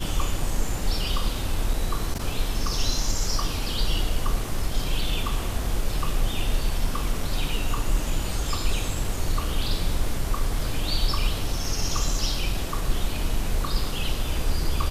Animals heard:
Black-throated Green Warbler, Blackburnian Warbler, Eastern Wood pewee, Northern Parula, Red-eyed Vireo, Unknown Mammal